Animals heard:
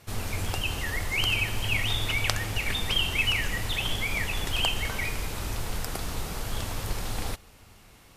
Rose-breasted Grosbeak